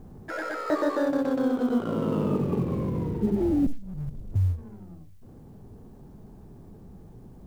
Syserr2-computer totally disagrees
System or Application Message or Notification
screeching, power, fun, dump, fail, absturz, fault, freeze, bluescreen, screech, halt